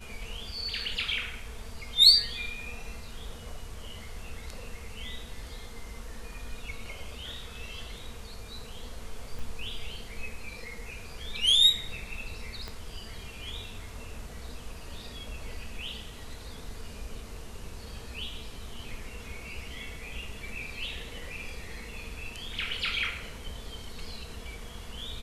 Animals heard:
Apapane, Omao, Red-billed Leiothrix